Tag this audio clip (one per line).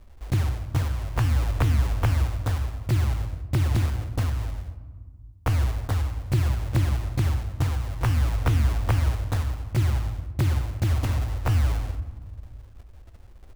140bpm
beat
drumloop
techno